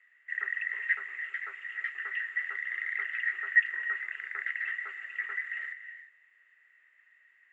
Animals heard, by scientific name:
Boana bischoffi, Boana faber, Physalaemus cuvieri, Sphaenorhynchus surdus